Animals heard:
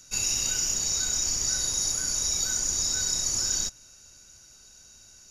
Amazonian Trogon, Spot-winged Antshrike, Striped Woodcreeper